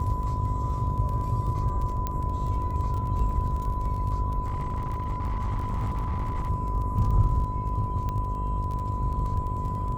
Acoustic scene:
car